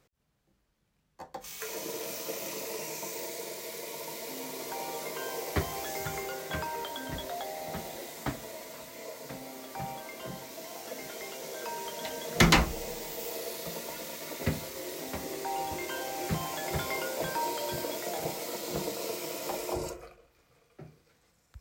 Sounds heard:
door open close, footsteps, phone ringing, running water